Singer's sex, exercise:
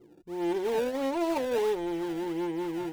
male, arpeggios